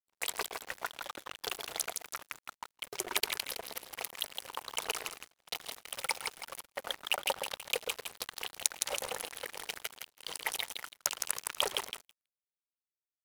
Medium Speed Dropping Water 2
Single Small Fountain recording, with Zoom H4
liquid, fountain, flow, river, brook, meditative, trickle, gurgling, shallow, flowing, gurgle, relaxing, babbling, waves, trickling, relaxation, water, creek, field-recording, bubbling, ambient, stream, splash, nature